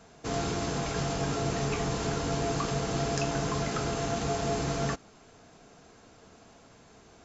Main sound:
pump